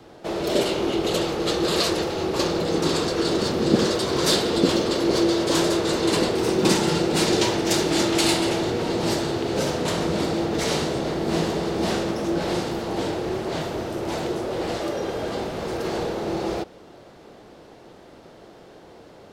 Delivery Truck Idling Pedicab passing by in French Quarter
Recorded with an H4n Zoom in the French Quarter New Orleans.
French-Quarter, New-Orleans, Pedicab